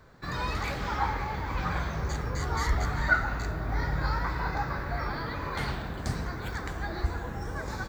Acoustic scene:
park